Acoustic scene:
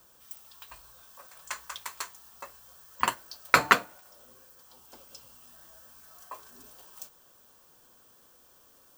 kitchen